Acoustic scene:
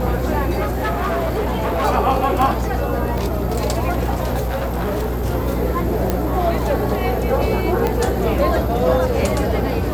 crowded indoor